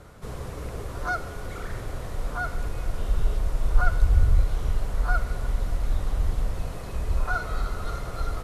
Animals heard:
Canada Goose, Red-bellied Woodpecker, Red-winged Blackbird